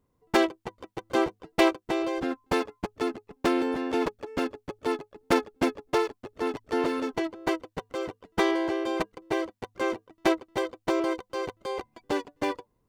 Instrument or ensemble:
acoustic guitar